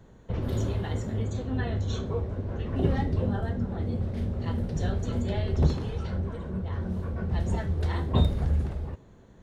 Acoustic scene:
bus